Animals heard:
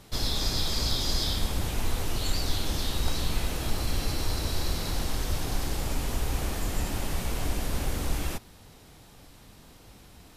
Chipping Sparrow, Eastern Wood pewee, Ovenbird, Pine Warbler